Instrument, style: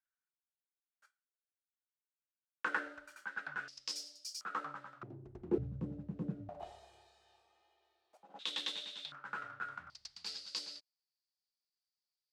drum kit, hiphop